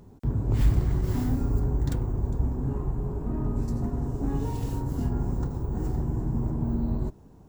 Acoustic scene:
car